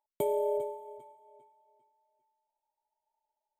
Generic unspecific arftificial sound effect that can be used in games to indicate an alert or an important message